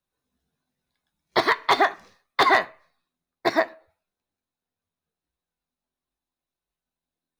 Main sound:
cough